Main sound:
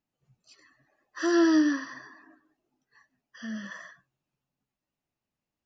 sigh